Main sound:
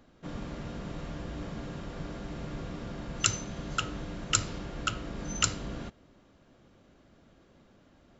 valve